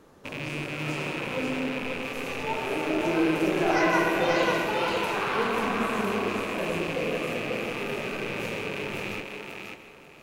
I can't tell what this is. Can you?
DR-100 Naturkunde02
Stereo ambient recording with a Tascam DR-100 Mic's. One of the Exhibition Hall of the Museum für Naturkunde in Berlin. Recorded a Sunday Afternoon.
germany, naturkunde, berlin, museum, ambient, stereo, dr100